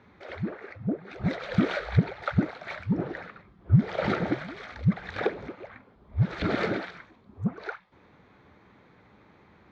185071 oneirophile swamp-gas-bubbling Cleaned
I took Oneirophile's file "Swamp Gas Bubbling" and removed most of the background noise.